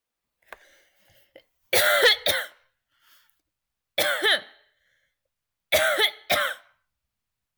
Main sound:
cough